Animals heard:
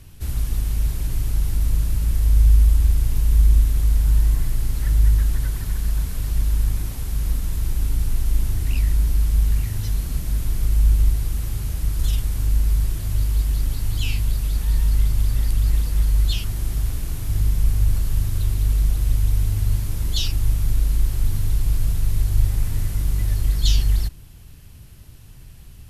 Erckel's Francolin, Eurasian Skylark, Hawaii Amakihi